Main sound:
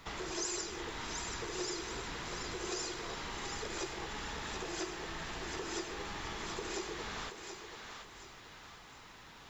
slide rail